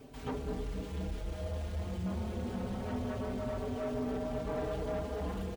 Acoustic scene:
elevator